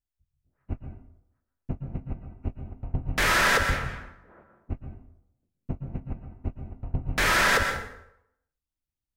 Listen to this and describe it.
Massive Loop -11
A four bar electronic loop at 120 bpm created with the Massive ensemble within Reaktor 5 from Native Instruments. A loop with an experimental industrial feel. Normalised and mastered using several plugins within Cubase SX.
electro, loop, electronic, industrial, rhythmic, 120bpm